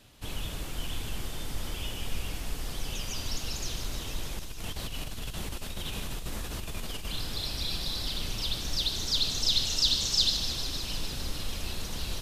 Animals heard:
Chestnut-sided Warbler, Mourning Warbler, Ovenbird, Red-eyed Vireo